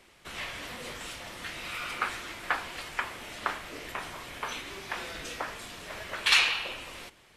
18.12.2010: about 12.30. The School of Humanistics and Journalism on Kutrzeby St in Poznan. the first floor, the passage over the porter's lodge. voices, steps and sounds of the lift.